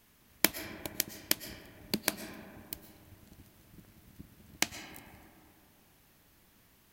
1950s Rapid No 20 woodstove
Pine and juniper fire in 1950s "Rapid No. 20" kitchen woodstove.
woodstove, flame, cast-iron, pine, fire, juniper, crackle, fireplace, sparks, burning, burn, flames, field-recording, crackling